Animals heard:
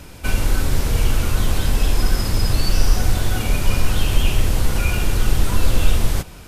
American Robin, Black-throated Green Warbler, Canada Geese, Red-eyed Vireo